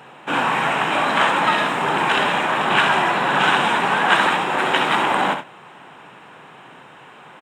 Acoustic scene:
park